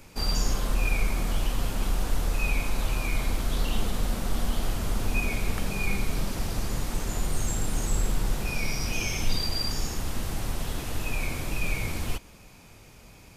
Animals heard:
Black-throated Green Warbler, Blackburnian Warbler, Red-eyed Vireo, Tufted Titmouse